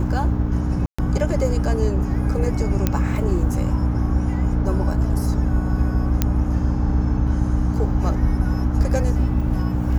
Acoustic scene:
car